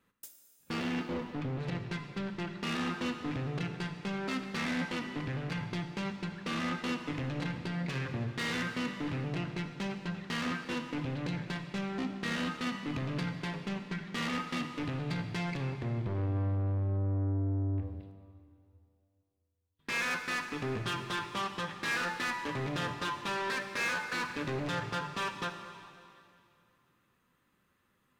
Funky Tele G@125 bpm
The track contains 2 "movement" parts played around G (G7) chord, 125 bpm, neck and bridge pickup respectively. After there are 4 elements that may be used as a "spice" or for modification of the "movement"